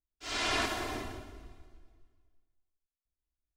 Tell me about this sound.
steam puff exhaust
steam, puff, exhaust